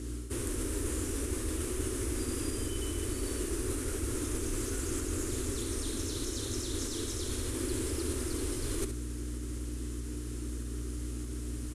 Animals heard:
Black-throated Green Warbler, Blackburnian Warbler, Hermit Thrush, Ovenbird